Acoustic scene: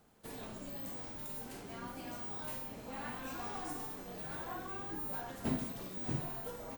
cafe